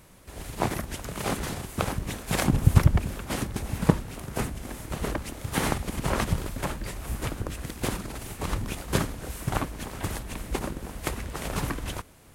walking in the snow
I was walking on different thickness of snow, recorded with Zoom H4n
foot, footsteps, snow, step, steps, walk, walking, winter